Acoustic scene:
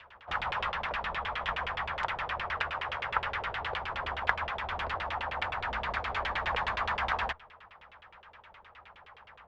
residential area